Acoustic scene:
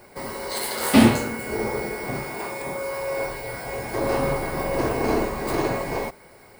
elevator